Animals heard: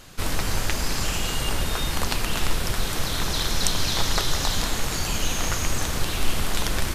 Blackburnian Warbler, Hermit Thrush, Northern Parula, Ovenbird, Red-eyed Vireo